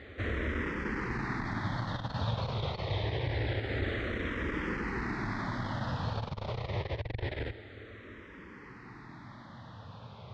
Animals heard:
Black-throated Green Warbler, Ovenbird